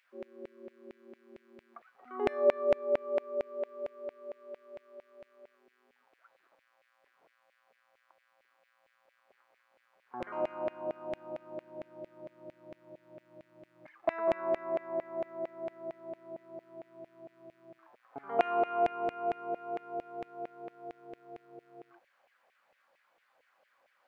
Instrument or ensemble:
electric guitar